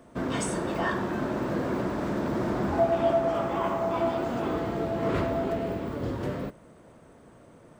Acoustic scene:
subway station